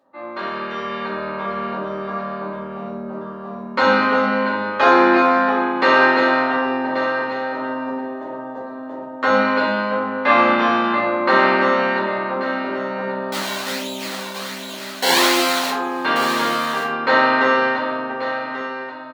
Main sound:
piano